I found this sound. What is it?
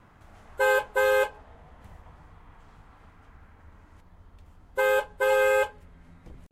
Car horn sound:
Hello friends, you are good to use this sound.
Have time come check out tons more of my sounds.
Feedback would be great.. THANKS!
honk, car-horn, beep, beep-beep, horn, car